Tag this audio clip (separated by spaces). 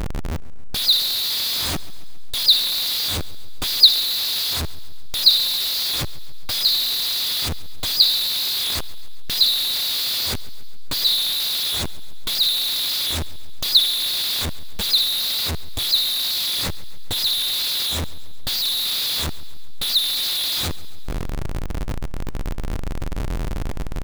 stereo binaural